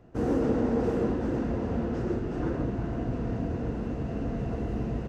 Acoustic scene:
subway